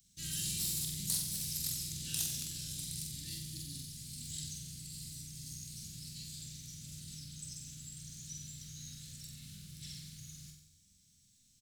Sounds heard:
bird, train, wild animals, animal, rail transport, vehicle